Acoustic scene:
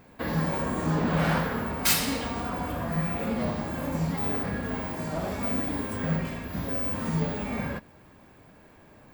cafe